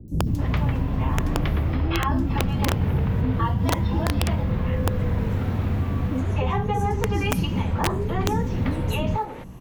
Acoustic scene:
bus